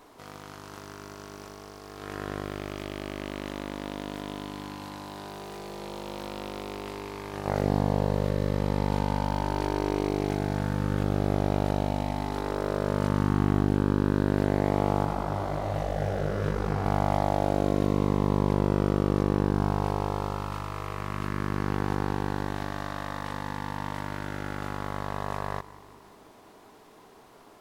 a door lock scanner at the newly build buero building at the Dortmunder U. beautyfully changing overtones, rich structure.
equipment: EM scanner, coil, Zoom H4
recorded in Dortmund at the workshop "demons in the aether" about using electromagnetic phenomena in art. 9. - 11. may 2008
door, swipe, electromagnetic, card, soundscape, lock, field-recording, scanner